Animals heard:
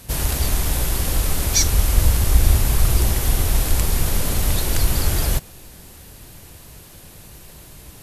Hawaii Amakihi